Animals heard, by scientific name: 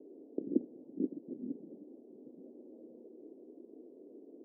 Trimerotropis verruculata